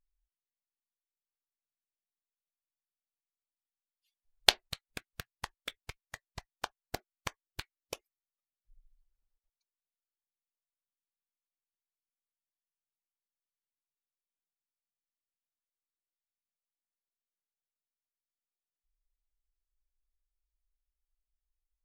Clapping done by a single person, with the intention of merging all the pieces together and having a full applause.
Recording by Víctor González
clap, applause, indoors, hands, single, clapping